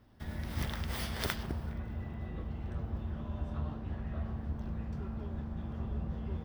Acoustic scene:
bus